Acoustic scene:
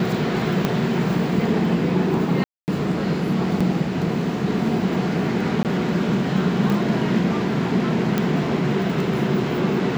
subway station